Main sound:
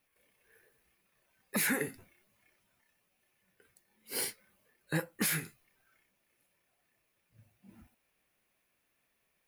sneeze